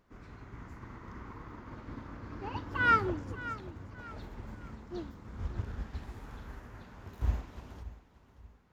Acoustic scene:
street